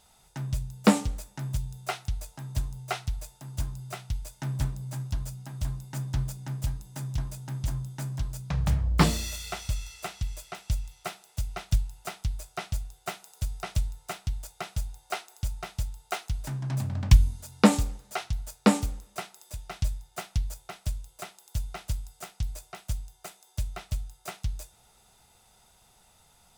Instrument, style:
drum kit, latin